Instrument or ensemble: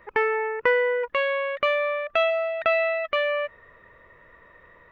electric guitar